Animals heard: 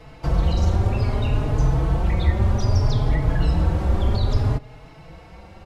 Gray Catbird